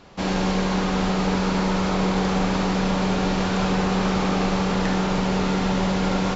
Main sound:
pump